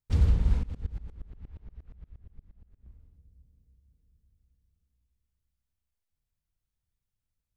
Big Structure Collision Heard from Inside
Big and deep impact of a massive structure heard from inside, smaller and closer elements can be heard trough the collision. The source of this recording comes from a rough landing of a big plane, inside there were a lot of metallic boxes.
structure, big, huge, collapse, impact, vehicle, metal, unearthly, collision, crash, gigantic, far, massive, interior, plane, metallic, thud, distant, accident, machine